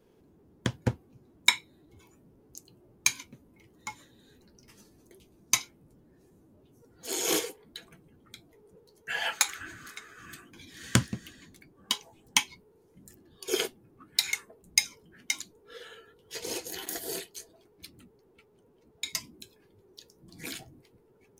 Eating slurping borscht soup at the festival
eastern, lunch, russian, food, soup, taste, dishes, slavic, bowl, beetroot, slurping, borscht, red, smak, eating, ukraine, festival, coisine, ukrainian, beet, lithuanian, european, polish, cabbage